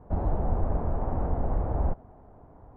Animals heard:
Black-throated Green Warbler, Ovenbird